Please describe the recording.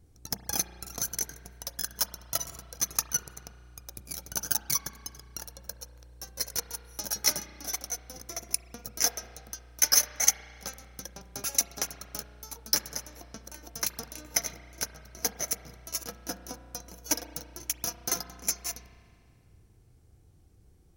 Razor Blade On Acoustic Guitar - 8 of 8
[[This sound pack contains 8 sounds total, and this is # 8 of 8.]]
Use it, sell it, do anything and everything with it. I only hope it's useful for someone! However, I'd love to hear about any projects you use my sounds with!!
Abstract, creepy sounds I recorded after watching this video on Hans Zimmer's creation of the score to the original Dark Knight soundtrack:
(Fascinating video, give it a watch! :D)
- I found an old rusty razorblade (if it ain't rusty it ain't emo, amiright? amiright? Oh god that's in poor taste)
- and just started scraping it over the copper-wound strings of my Seagull S6 acoustic guitar in which I've installed an electronic pickup.
- Recorded into Reaper on my mid-2014 Macbook Pro, via direct in through a Zoom H4N in audio-interface mode.
Only processing: gentle EQ highpass at 95 hz. And some slight gain reduction.
These sounds remind me somehow of creepy film scores where the strings do that erratic pizzicato thing that sends tingles up your spine.